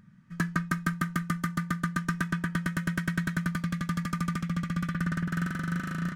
clear plastic globe dropping
Clear plastic globe dropped and bouncing on stone tile floor